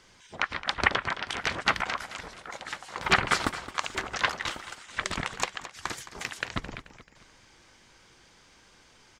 Paper Rattling
Was shaking an A4 sheet of paper infront of the mic. Was originally used for falling paper money.
falling, paper, rattling, rustling, shaked, shaking